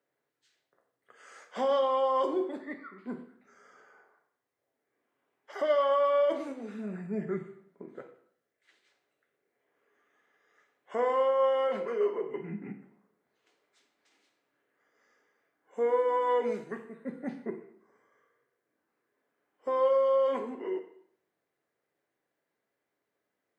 Old mans scream